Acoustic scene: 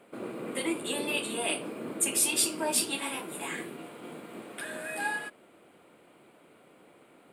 subway